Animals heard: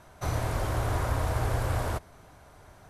Downy Woodpecker